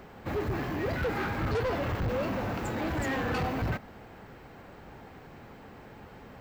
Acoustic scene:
park